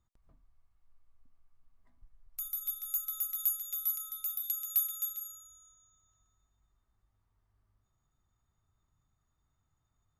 Bell, ringing, ring
Bell, ring, ringing